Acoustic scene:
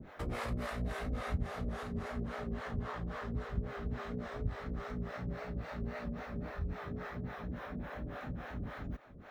street